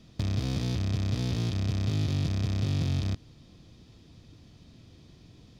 80 Grimey Takka Bass 01
basslines, dist, drillnbass, free, grimey, guitar, hiphop, lofi, loop